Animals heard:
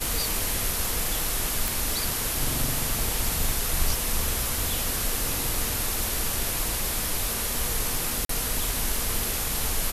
Hawaii Amakihi